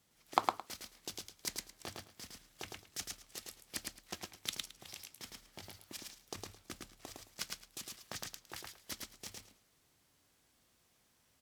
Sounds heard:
run